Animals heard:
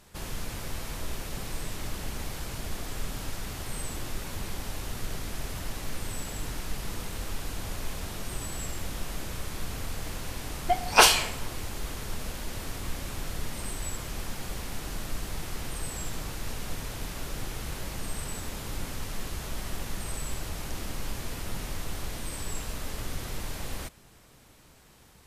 Golden-crowned Kinglet